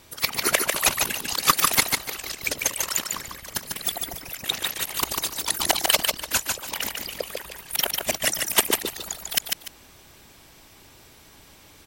Glitchy tape
Reminds me of either a glitching digital recording or a damaged tape